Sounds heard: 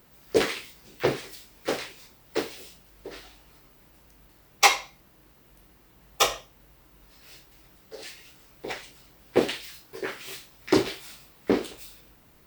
footsteps, light switch